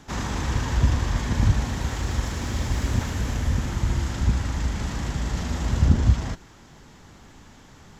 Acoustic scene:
street